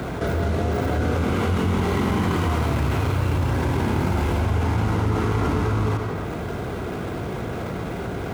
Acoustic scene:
street